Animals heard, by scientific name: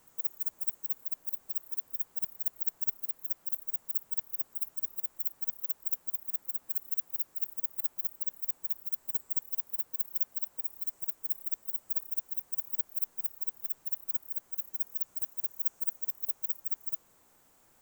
Platycleis intermedia